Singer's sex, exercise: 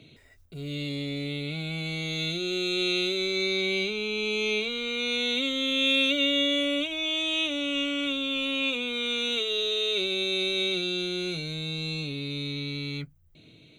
male, scales